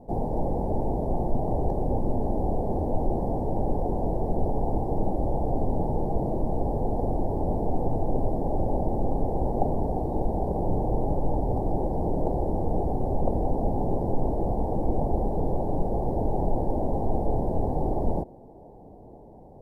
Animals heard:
Hermit Thrush